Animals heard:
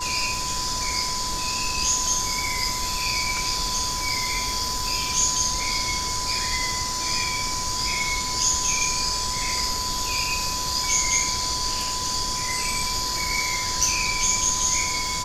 Amazonian Barred-Woodcreeper, Hauxwell's Thrush, unidentified bird